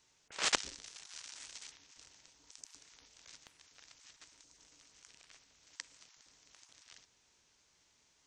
Record Player Needle is dropped & Vinyl crackling
A record player needle is dropped & crackling of the vinyl
vinyl, crackling, drop, needle